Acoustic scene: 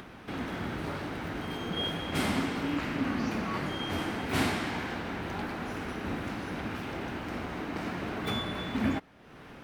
subway station